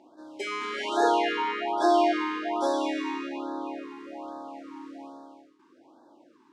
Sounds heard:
harp, musical instrument, music